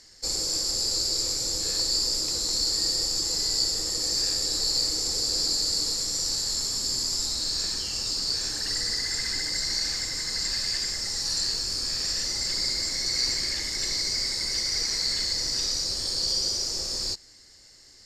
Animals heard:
Black-faced Antthrush, Cinnamon-throated Woodcreeper, Red-crowned Ant-Tanager